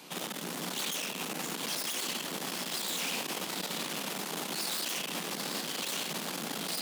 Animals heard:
Red-eyed Vireo